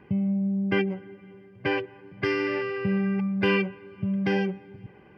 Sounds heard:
electric guitar, guitar, plucked string instrument, musical instrument, music